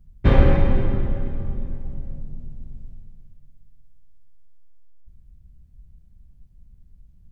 Cinematic Hit 2
A lot of effort and time goes into making these sounds.
An orchestral hit you might hear in a television show, movie, radio play, etc. I personally imagine hearing this when a vengeful hero lands a heavy blow on their sworn enemy.
Produced with Ableton.